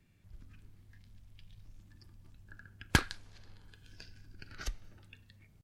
note: these samples maybe useful for horror media.
smiles to weebrian for the inspiration, the salads on me (literally)
(if this sound isn't what you're after, try another from the series)
arm, bones, break, effects, flesh, fx, horror, horror-effects, horror-fx, leg, limbs, neck, squelch, torso